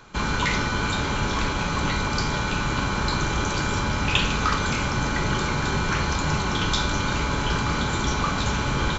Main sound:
pump